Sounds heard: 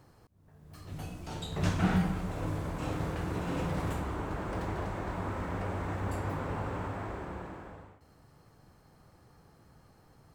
sliding door, door, domestic sounds and home sounds